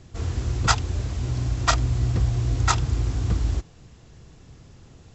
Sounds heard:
clock, mechanisms